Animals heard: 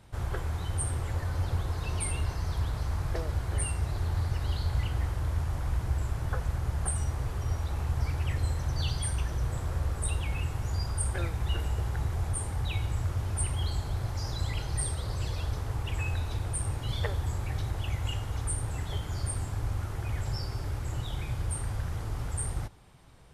Common Yellowthroat, Gray Catbird, Song Sparrow, unidentified bird